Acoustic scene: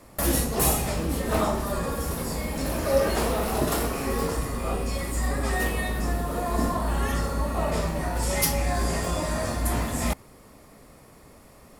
cafe